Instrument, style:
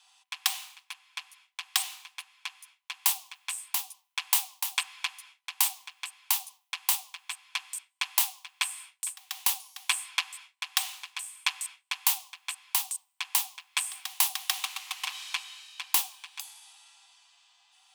drum kit, rock